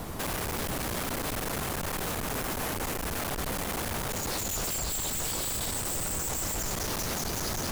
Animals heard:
Blackburnian Warbler, Common Yellowthroat, Golden-crowned Kinglet, Ovenbird